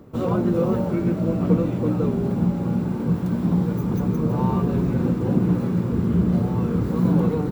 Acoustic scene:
subway